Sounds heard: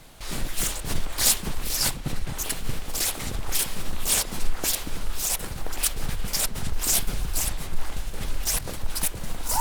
walk and footsteps